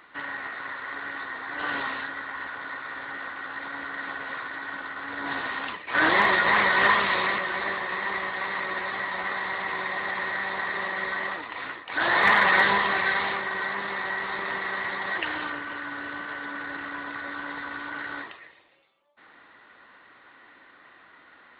The blender's noise while I prepare my breakfast.
Kitchen, Blender, Harsh